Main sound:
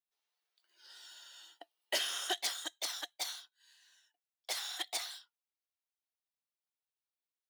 cough